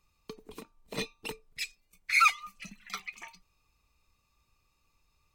The lid being screwed on a metal drink bottle